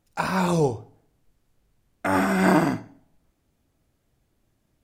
Desinfecting a wound, being overly dramatic about it. Recorded with a Zoom H2.